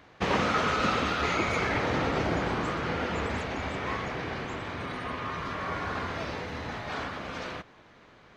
SCB005 Rollercoaster001
A small field recording of a roller coaster at Santa Cruz Beach Boardwalk, California USA.
machines, screaming, parks, rides, santa-cruz, carnival, usa, field-recording, ambient, speed, panned, california, amusement, beach-boardwalk, fun, fair, roller-coaster, thrill, rails